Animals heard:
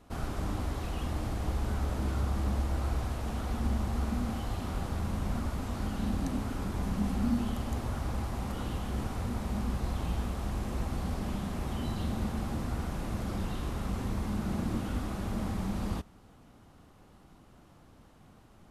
Red-eyed Vireo